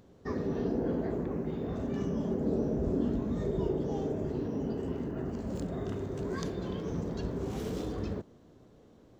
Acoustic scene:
park